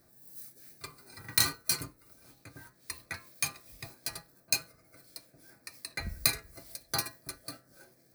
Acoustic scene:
kitchen